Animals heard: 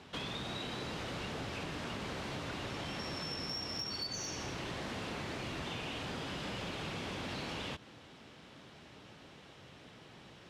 Black-throated Green Warbler, Eastern Wood pewee, Red-eyed Vireo